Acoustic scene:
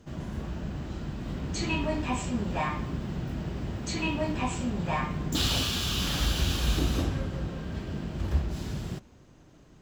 subway